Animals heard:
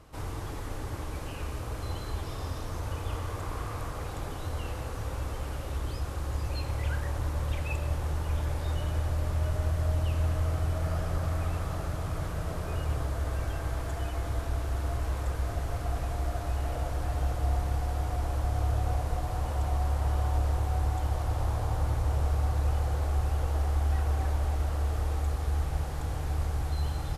Eastern Towhee, Gray Catbird